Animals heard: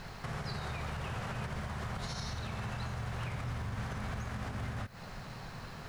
Gray Catbird